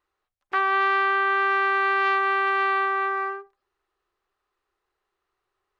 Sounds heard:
trumpet, brass instrument, musical instrument, music